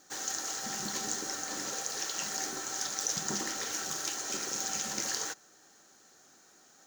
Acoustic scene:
restroom